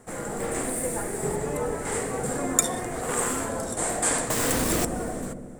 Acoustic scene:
restaurant